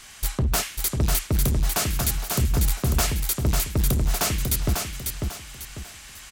Created in Hydrogen and Korg Microsampler with samples from my personal and original library.Edit on Audacity.
beat, bpm, dance, drums, edm, fills, free, groove, hydrogen, kick, korg, library, loop, pack, pattern, sample